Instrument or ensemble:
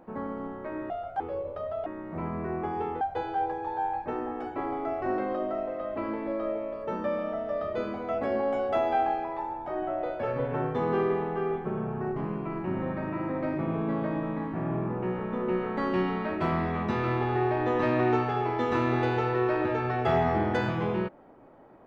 solo piano